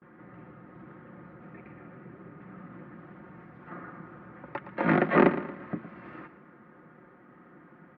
wood creak low sit down on loose park bench and get up
bench, creak, down, get, low, park, sit, up, wood